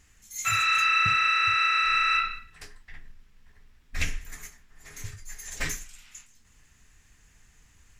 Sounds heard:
bell ringing, keychain